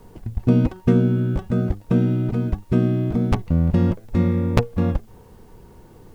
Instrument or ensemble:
acoustic guitar